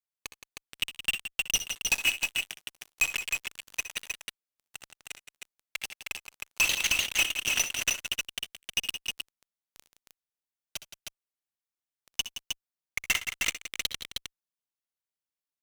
Bathroom Tiles-Handled-02
The sound of ceramic bathroom tiles being played around with in someone's hands.
Ceramic, Clang, Handle, Handled, Move, Moved, Scrape, Tile, Tiles, Tink